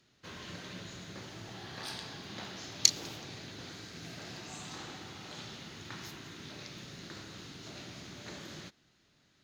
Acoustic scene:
subway station